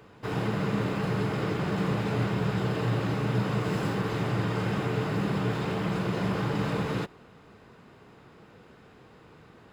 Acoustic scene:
elevator